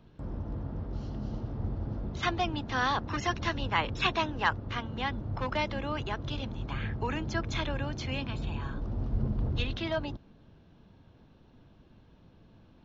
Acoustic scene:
car